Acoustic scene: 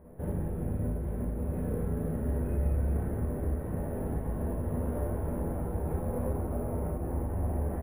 street